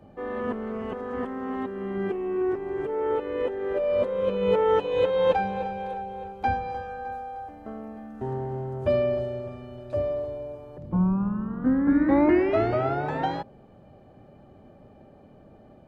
aria.remix
The opening part is taken from the end of the composition. Then four notes which are (IMO) central to this piece. It follows a fragment with pitch freely bent and an ending bar with fast tempo. The whole mix was finally added some echo.